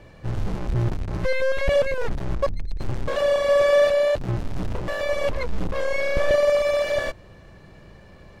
alien robot sound, sounds like its name to me, like some noise that came out of star wars or some sci fi movie anyway hope its is usefull peace!
field-recording, home-recording, pro-tools